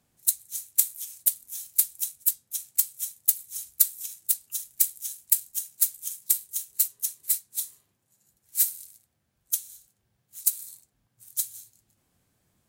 Salsa Eggs - Blue Egg (raw)
These are unedited multihit rhythm eggs, and unfortunately the recording is a tad noisy.
egg, latin, multi-hit, percussion, plastic, rhythm, samples, unedited